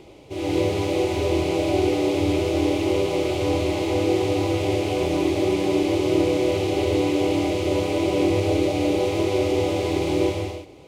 pad gas02
another deep pad in best GAS manner.
ambient, atmo, drone, dub, gas, pad